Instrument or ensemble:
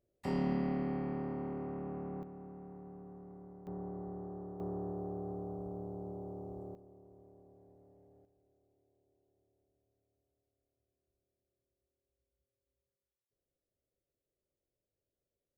harpsichord